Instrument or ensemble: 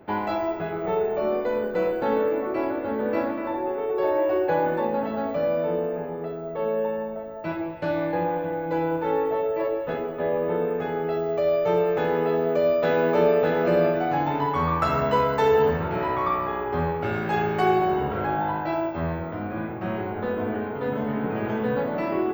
solo piano